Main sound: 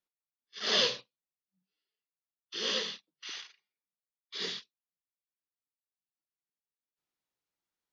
sniff